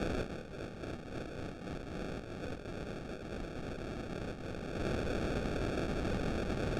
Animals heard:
Plain-winged Antshrike, Yellow-margined Flycatcher, unidentified bird